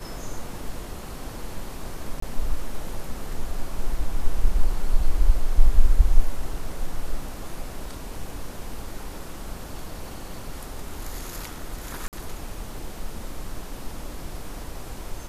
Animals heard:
Black-throated Green Warbler, Dark-eyed Junco